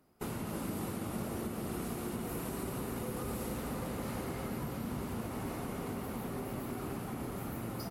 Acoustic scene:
subway station